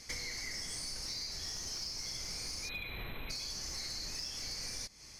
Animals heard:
Buff-throated Woodcreeper, Gray Antwren, Hauxwell's Thrush, Spot-winged Antshrike